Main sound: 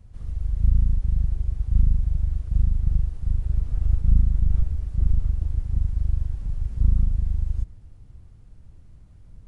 cat meow